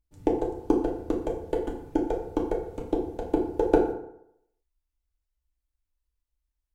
Hands/fingers hitting top of bike tire--like a horse running